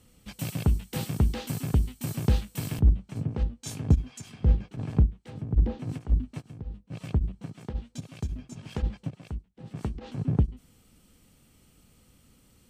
Different & Phase
Only the built in filter was used.All samples start with the unprocessed loop (VST Effect bypassed) and then the effect is switched on.This sample is a rhythmic loop running through the Trance Gate pattern gate and built in filter with LFO. Filter set to LP with very high settings on resonance, cutoff and modulation.This sample is a rhythmic loop running through the Trance Gate pattern gate and built in filter with LFO. Slightly different gate patterns and filter settings used to process the left and right channels, the phase on one of the channels was also inverted before mixing back.
drums, effect, filter, gate, lofi, loop, test, vst